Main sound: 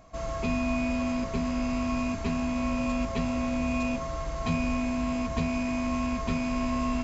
slide rail